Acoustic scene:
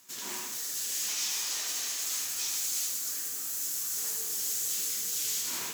restroom